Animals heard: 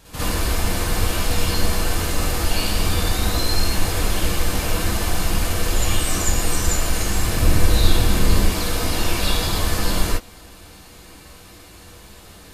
Blackburnian Warbler, Blue-headed Vireo, Eastern Wood pewee, Ovenbird, Red-eyed Vireo